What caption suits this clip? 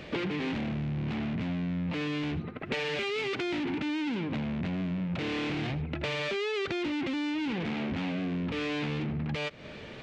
blues.loop03.distort
a few looping blues bars played on Ibanez electric guitar>KorgAX30G>iRiver iHP120 /unos cuantos compases de blues tocados en una guitarra electrica con distorsion
distortion, electric-guitar, musical-instruments, blues